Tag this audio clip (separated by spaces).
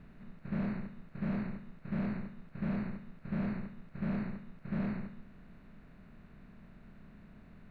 turning swing turn